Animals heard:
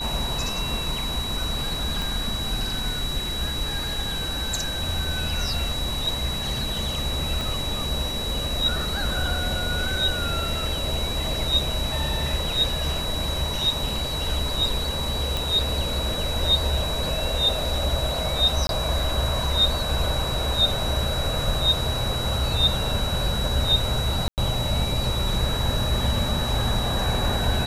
Blue-naped Mousebird, Pygmy Batis, Red-fronted Prinia